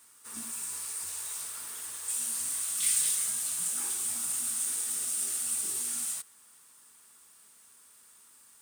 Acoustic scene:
restroom